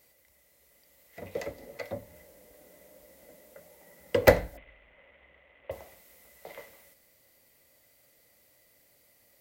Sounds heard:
door open close, footsteps